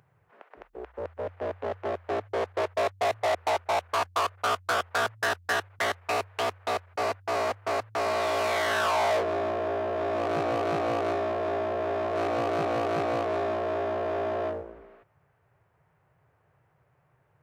Some more Monotron-Duo sounds.
Still using the same settings as on the previous sound. Just playing with the filter on the monotron.